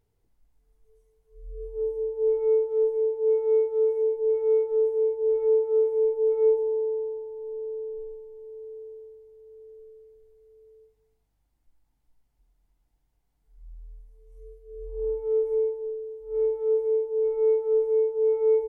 a recording of playing on a glass with a zoom recorder
crystal, glass, mystic, singing